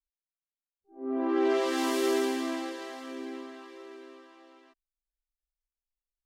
Really cool blaring brass sound.